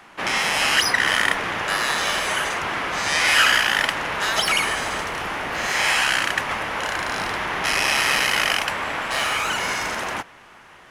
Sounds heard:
wind